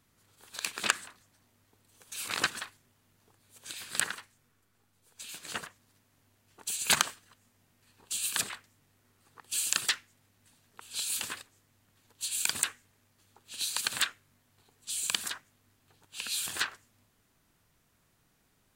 Flipping through a book
Book flipping. Reading a book.
book, paper, library, reading, booklet, words, page, pages, Flipping, papers